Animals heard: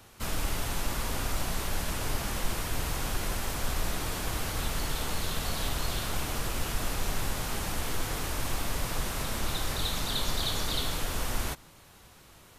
Ovenbird